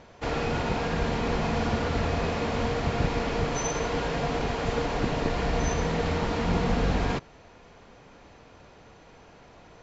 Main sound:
fan